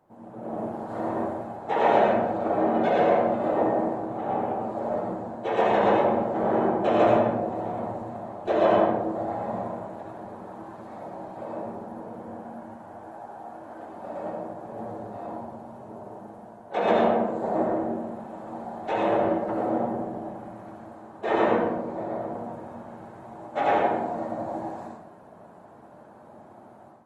Contact mic recording of the Golden Gate Bridge in San Francisco, CA, USA from the west surface of the east leg of the north tower (Take 02). Recorded October 18, 2009 using a Sony PCM-D50 recorder with Schertler DYN-E-SET wired mic.